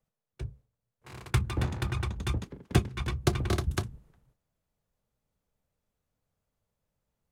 bed squeaks many
Squeaky IKEA double-bed, many versions.
PZM-> ULN-2.
Foley, many, sleeping, squeaking, squeaks, squeaky